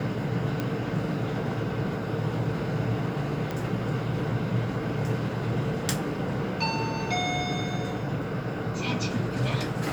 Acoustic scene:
elevator